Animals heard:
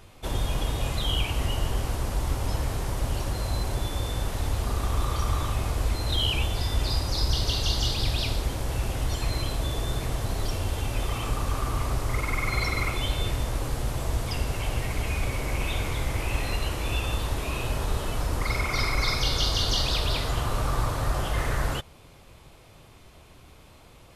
Black-capped Chickadee, Great Crested Flycatcher, Northern Waterthrush, Yellow-throated Vireo